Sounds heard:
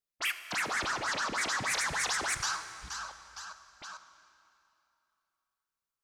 scratching (performance technique), musical instrument, music